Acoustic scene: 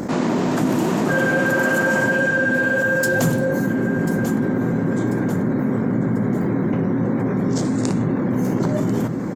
subway